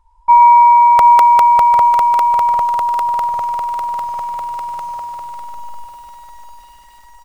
Sample of a saron key from an iron gamelan. Basic mic, some compression. The note is pelog 6, approximately a 'Bb'
saron, gamelan